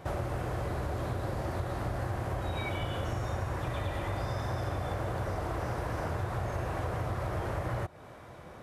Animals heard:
Wood Thrush